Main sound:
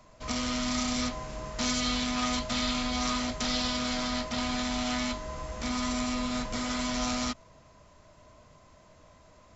slide rail